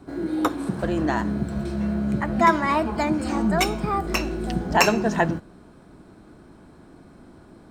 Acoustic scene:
restaurant